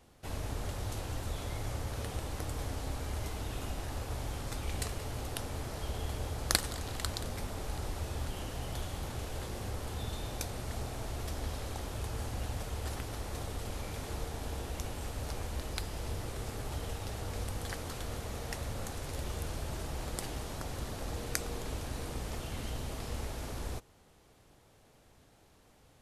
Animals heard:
unidentified bird